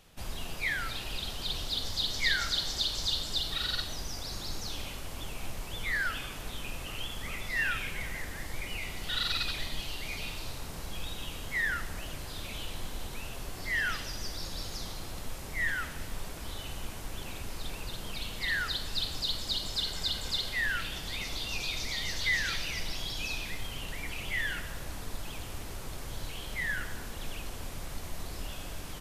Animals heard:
Chestnut-sided Warbler, Ovenbird, Red-eyed Vireo, Rose-breasted Grosbeak, Scarlet Tanager, Veery